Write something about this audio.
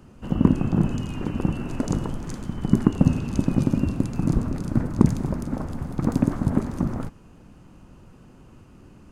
Warning: careful when listening, it gets loud!
July 4th. Recorded in the Midwest USA, where we adore our explosives. The omnis on my humble DR-05 did a pretty good job capturing the sheer depth of zillions of people blowing stuff up together :-).
You’ll hear: people having a party in the distance, a bonfire crackling on the right, a distant train blowing its whistle, and of course a lot of explosions. A couple of the big bangs clipped, but unsurprisingly, it made no audible difference.
It really wakes up when you apply some EQ to your liking. But I left it as is for everybody.